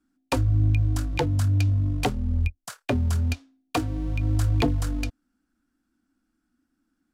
ReDDy Beats — Composition #1
Music, percussion, sound
Music, sound, percussion